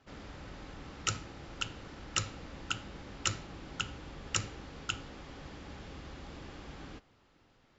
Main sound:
valve